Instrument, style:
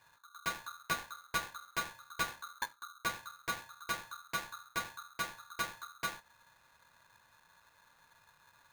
drum kit, punk